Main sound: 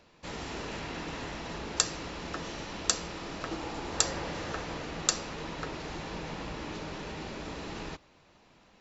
valve